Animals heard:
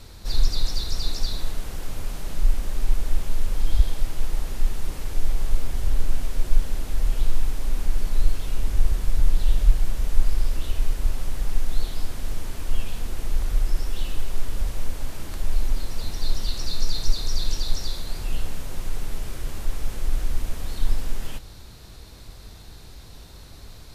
Ovenbird, Red-eyed Vireo